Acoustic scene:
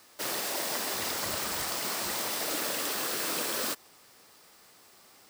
park